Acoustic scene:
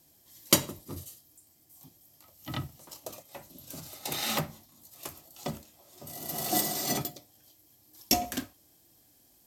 kitchen